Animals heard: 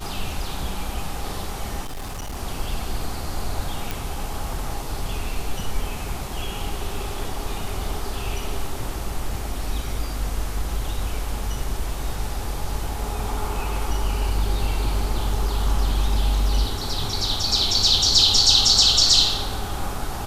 American Robin, Black-throated Green Warbler, Ovenbird, Pine Warbler, Red-eyed Vireo, Rose-breasted Grosbeak